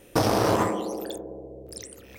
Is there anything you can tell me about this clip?
Some of the glitch / ambient sounds that I've created.
glitch, electronic, idm, reaktor